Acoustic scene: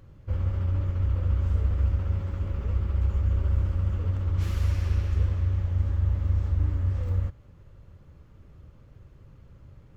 bus